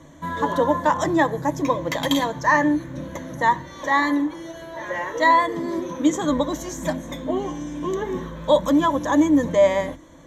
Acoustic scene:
restaurant